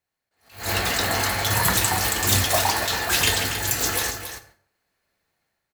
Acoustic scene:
kitchen